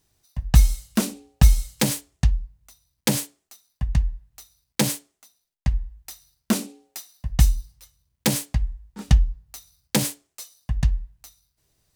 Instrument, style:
drum kit, hiphop